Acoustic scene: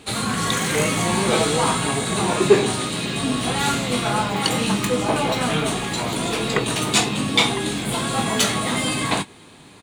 crowded indoor